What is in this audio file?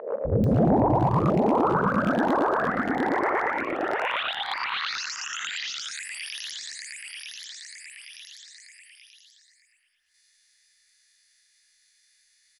ARP Odyssey bubbles 2
ARP Odyssey percolating sound, starts at mid frequency and climbs into the aether.